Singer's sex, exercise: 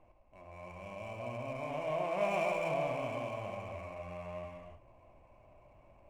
male, scales